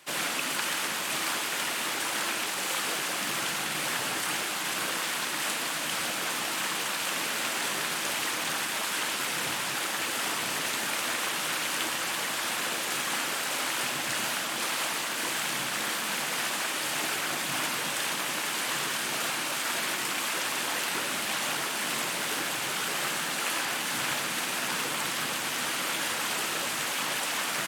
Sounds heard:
footsteps, running water